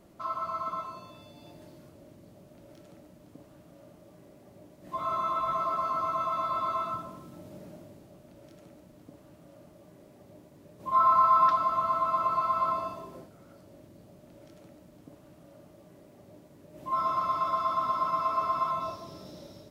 Electronic telephone ring, distant in house
Cordless electronic telephone ringing, distant perspective
call, cordless, electronic, handset, phone, ring, telephone